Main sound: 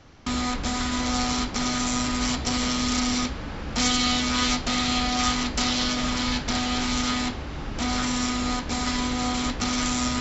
slide rail